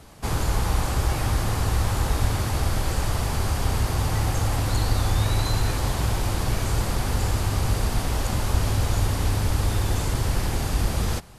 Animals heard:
Eastern Wood-Pewee